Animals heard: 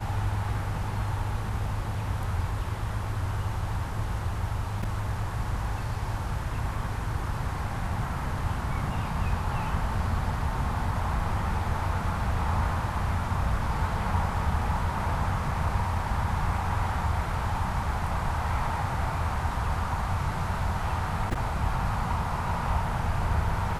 Baltimore Oriole